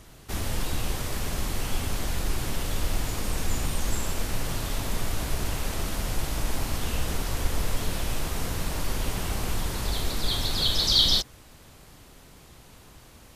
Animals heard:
Blackburnian Warbler, Ovenbird, Red-eyed Vireo